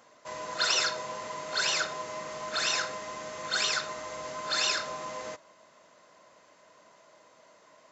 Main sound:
slide rail